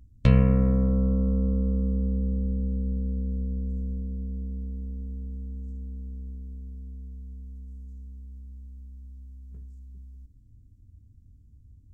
TUNE electric bass
note, pcm, bass